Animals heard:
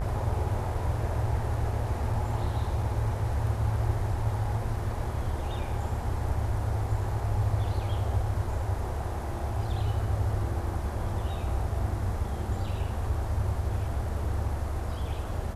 Red-eyed Vireo